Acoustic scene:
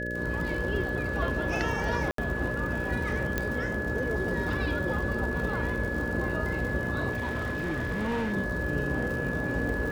residential area